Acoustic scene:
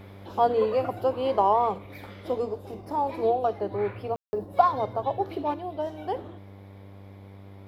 crowded indoor